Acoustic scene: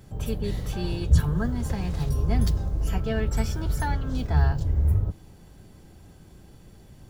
car